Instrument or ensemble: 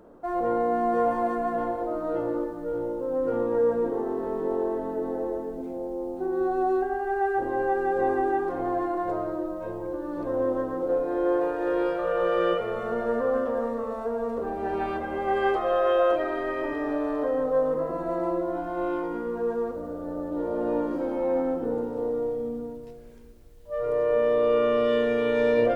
wind octet